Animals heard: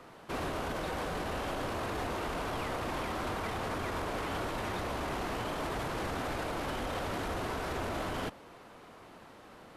Northern Cardinal